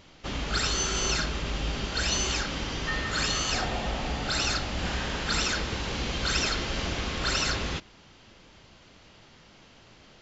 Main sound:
slide rail